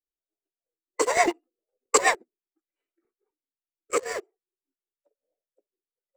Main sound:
cough